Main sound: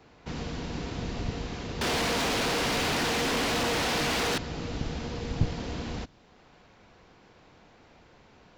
fan